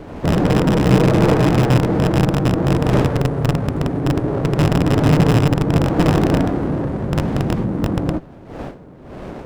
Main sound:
airplane